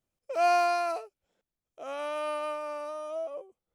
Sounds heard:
human voice